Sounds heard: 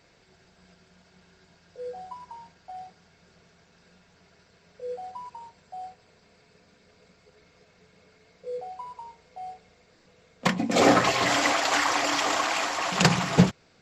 phone ringing, toilet flushing